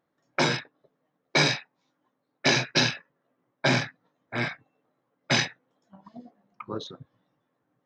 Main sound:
throat clearing